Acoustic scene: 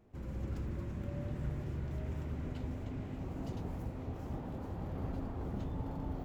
bus